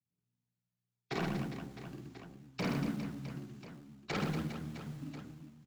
experimenting with a broken guitar string. a series of longer warbling notes, with a wide range of tonal variation-caused by pulling on the broken string at various strengths while plucking it.
notes, experimental, pluck, plucked